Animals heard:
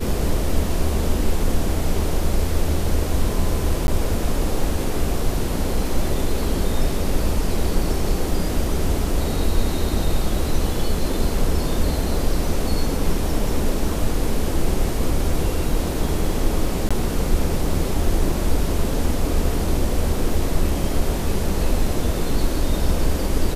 Hermit Thrush, Winter Wren